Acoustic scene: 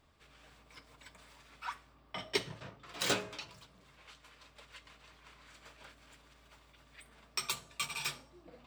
kitchen